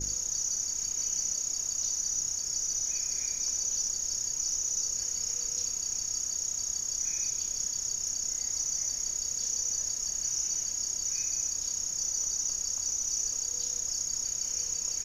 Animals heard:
Black-faced Antthrush, Goeldi's Antbird, Gray-fronted Dove, unidentified bird